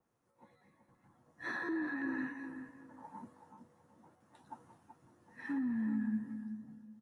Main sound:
sigh